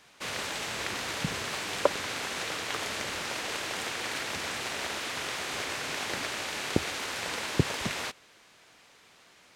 A peaceful, and much-needed July rain in the Midwest. Marantz PMD661 and two Sennheiser ME66s were set up in deep woods recording this around 5:00 in the afternoon. Some distant thunder, and a singing bird highlight this slice of summer life in the Illinois forest. Complete with individual drops hitting the windscreen on the microphones. Recorded on Jluy 5th, 2016.